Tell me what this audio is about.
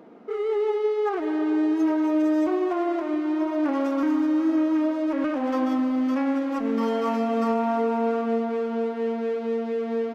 ebow-mando-alone
A mandolin in a custom tuning strummed a little and then bowed with a ebow. Root note D#
ebow, mandolin